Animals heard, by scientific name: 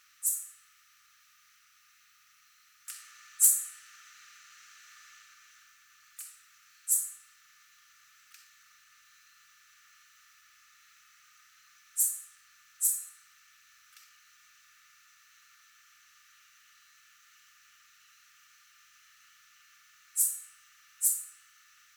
Phyllomimus inversus